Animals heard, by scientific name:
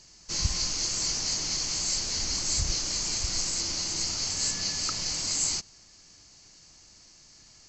Cicadatra atra